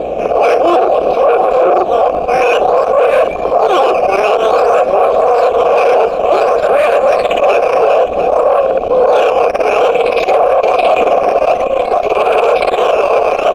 Frösche frogs Moorende 20130531
Douzens of frogs within a ditch at dusk end of may 2013, giving an evening concert. Recorded in Moorende 25 km apart from Hamburg. The ditch is a part of the old watering system of the huge apple plantages of the Altes Land. Fortunately and unusually nearly no wind during the recording and only one motorbike passing at the small road beneath - which I was able to cut off unnoticable.